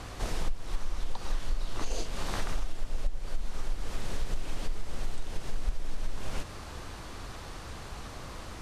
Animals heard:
Ovenbird